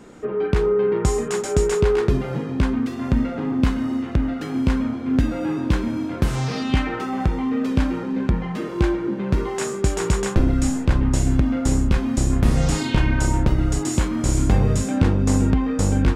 116 bpm oldschool electronica
a C minor small theme i did with 8track
80s, electronica, freemusic